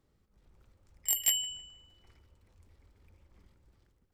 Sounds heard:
bicycle bell, bicycle, vehicle, alarm, bell